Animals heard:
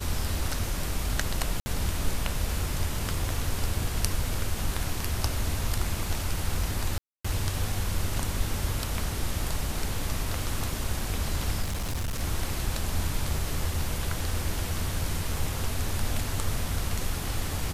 Black-throated Blue Warbler